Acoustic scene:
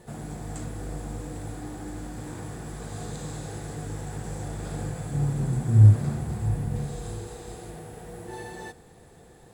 elevator